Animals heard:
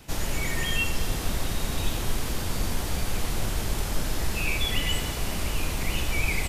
Black-and-white Warbler, Rose-breasted Grosbeak, Wood Thrush